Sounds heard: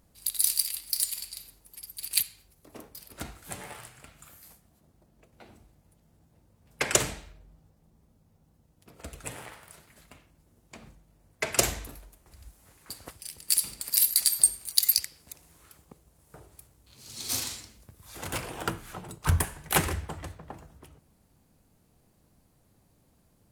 door open close, keychain, window open close